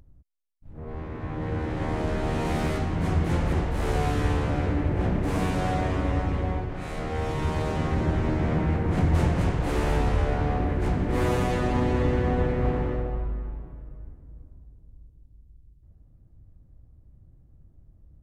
evil villian theme
Music for a villian theme entrance, made in my DAW with some orchestral libraries, the instruments are: Horns, cimbasso, string sections, trombones, tubas.
thrill, music, fear, brass, phantom, blockbuster, vader, evil, orchestra, drama, cinematic, suspence, villian, dramatic, film, sinister, movie, powerful, terror